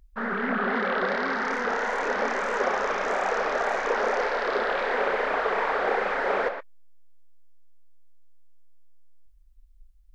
tumultuous alien sounds
space-ships, alien, sf, outerspace